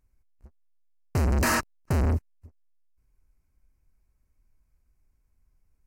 MOV. bet 2 120
computer beat Logic
120-bpm, beat